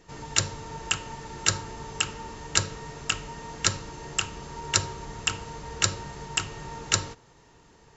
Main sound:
valve